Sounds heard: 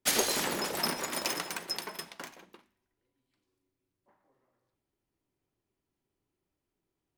shatter, glass